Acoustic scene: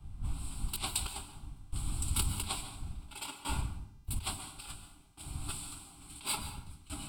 kitchen